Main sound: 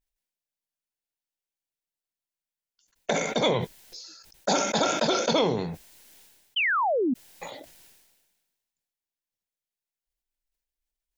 cough